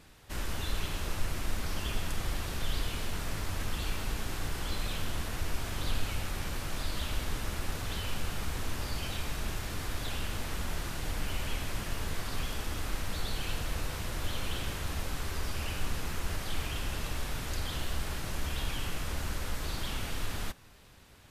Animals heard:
Red-eyed Vireo